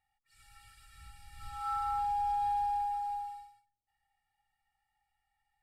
glass - blowing over glass bottle 05
Blowing over the opening of a glass bottle.